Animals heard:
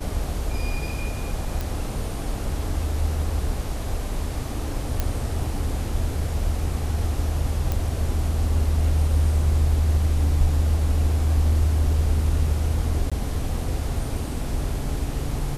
Blue Jay